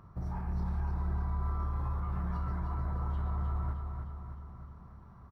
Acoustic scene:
elevator